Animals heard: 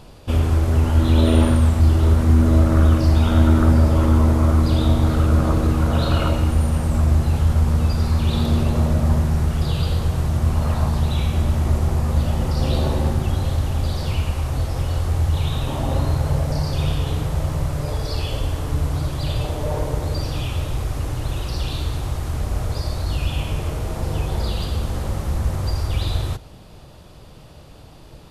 Red-eyed Vireo, unidentified bird